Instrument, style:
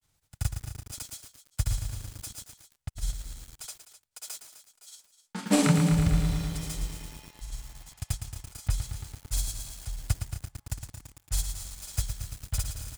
drum kit, rock